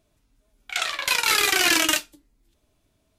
One of those bendy straw tube things